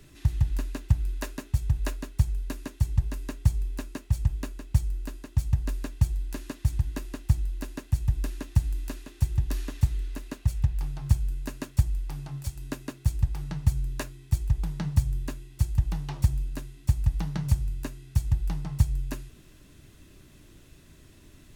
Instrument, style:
drum kit, afrobeat